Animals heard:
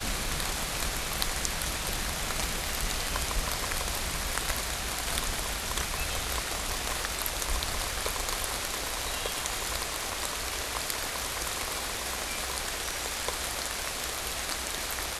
Wood Thrush